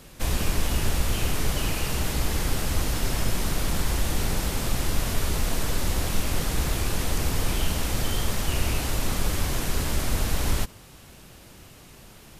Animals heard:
Black-throated Green Warbler, Scarlet Tanager